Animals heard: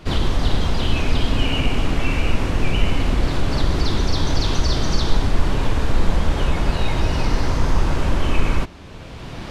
American Robin, Black-throated Blue Warbler, Ovenbird, Red-eyed Vireo, Veery